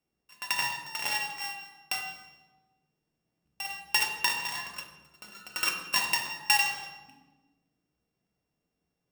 This strange sound was produced by sliding a empty bottle upside down through a glass of water, changing its resonance and the frequency of the sound.
Recorded with Focusrite Solo, Sennheiser 64